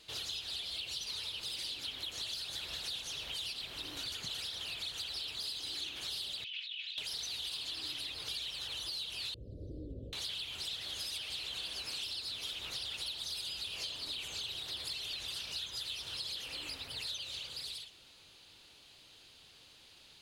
sparrows spring street
birds, city, Russia, sparrows, street, town